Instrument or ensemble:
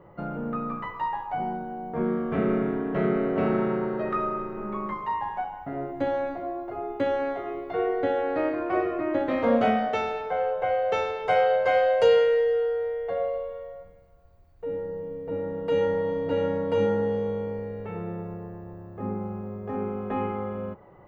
solo piano